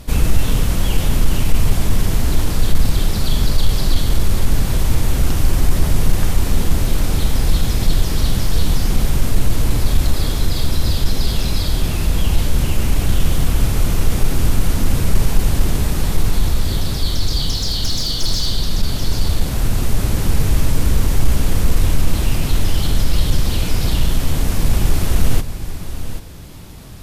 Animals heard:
Ovenbird, Scarlet Tanager